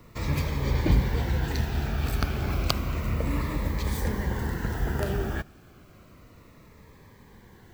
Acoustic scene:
residential area